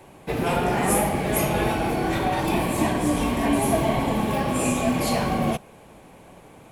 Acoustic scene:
subway station